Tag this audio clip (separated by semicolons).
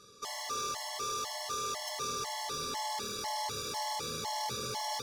dry; hydraulic; forklift; close; lav; maneuvering